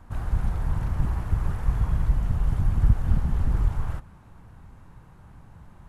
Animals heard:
Black-capped Chickadee